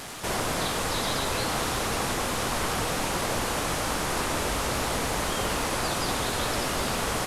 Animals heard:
Fox Sparrow, Green-tailed Towhee